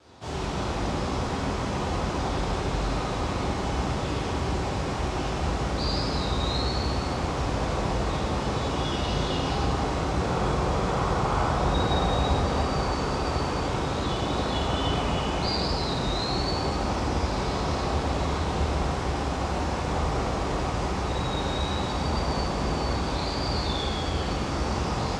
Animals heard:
Black-capped Chickadee, Chestnut-sided Warbler, Eastern Wood pewee, Veery, White-throated Sparrow